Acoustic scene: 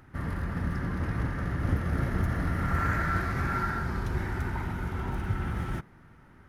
car